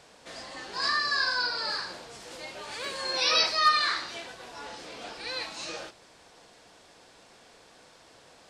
nyc esb mcdonalds
Inside the McDonald's across from the Empire State Building in New York City recorded with DS-40 and edited in Wavosaur.
field-recording, new-york-city, urban, ambiance